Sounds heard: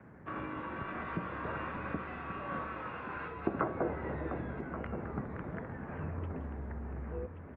tools